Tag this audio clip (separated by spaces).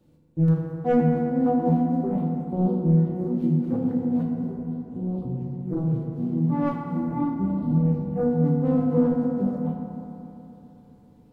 delay guitar guitarloop iceland larusg